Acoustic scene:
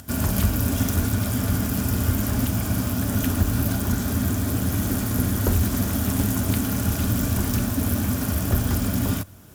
kitchen